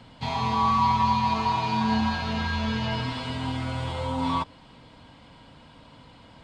Last Resort Horror Ambiance
Chior and some effects.
ambiance, chior, creepy, dark, haunting, horror, knife, last, resort